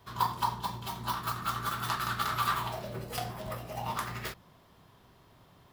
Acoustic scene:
restroom